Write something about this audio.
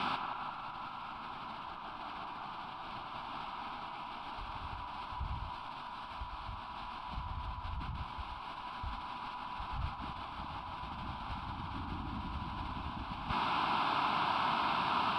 Car Parking Underground
A car parking inside a building lot, with echo from tires screeching as it parks, recorded with Azden Mic.